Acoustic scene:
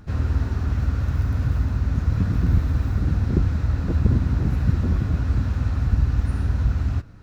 residential area